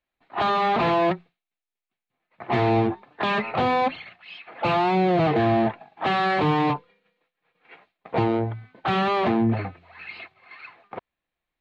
RH PunkyGuitarLoop(BPM85)
Original punky guitar loop
punk, chords, Guitar, grunge, solo, modern, loop